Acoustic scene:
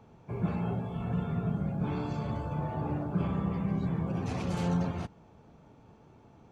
cafe